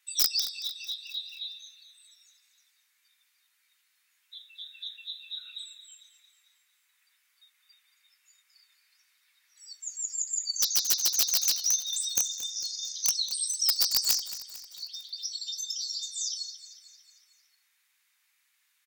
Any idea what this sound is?
Dawn Chorus - Birdsong - London - UK
A mono recording of a Friday morning dawn chorus, 5 a.m.
nature, spring, blackbird, early, chorus, field-recording, robin, coaltit, dawn, naturesound, birdsong, bird, morning, birds